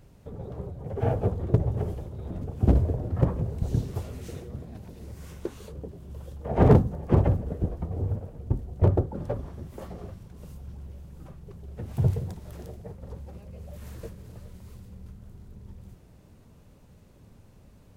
20070816.boat.ice.floats.00
large (to my eyes at least) pieces of floating ice strike the hull of a boat. Scary at first... and in the end. See what I mean:
Edirol R09 internal mics
sailing, flickr, fjord, rumble, field-recording, boat, ice